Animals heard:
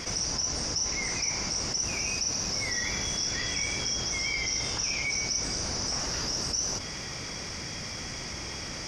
Amazonian Grosbeak, Hauxwell's Thrush, Solitary Black Cacique